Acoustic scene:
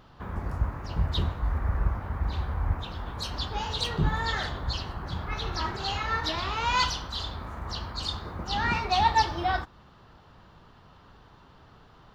park